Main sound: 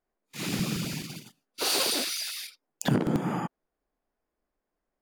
sigh